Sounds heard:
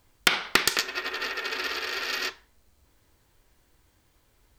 coin (dropping), domestic sounds and home sounds